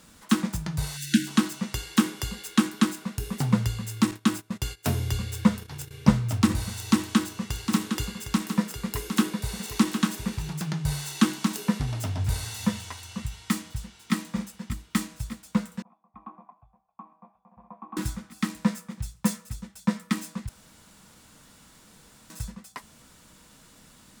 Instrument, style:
drum kit, latin